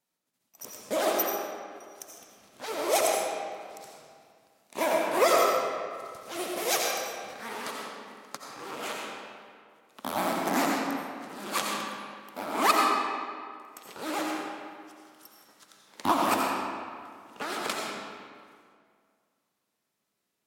Zipping and unzipping various zipper lengths on a nylon backpack at various speeds and intensities.
unzip, short, bag, nylon, long, zipper, messenger, backpack, zip